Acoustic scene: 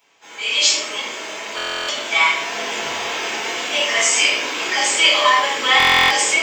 subway